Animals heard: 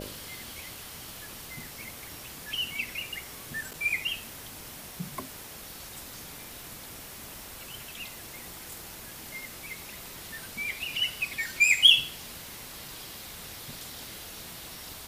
Common Bulbul, White-browed Robin-Chat